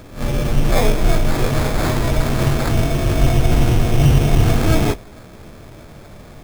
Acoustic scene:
subway